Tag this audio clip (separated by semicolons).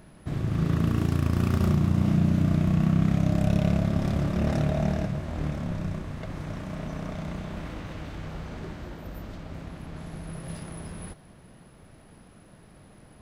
America; busy; intersection; medium; pedestrians; Peru; South; traffic